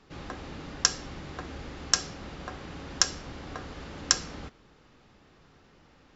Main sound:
valve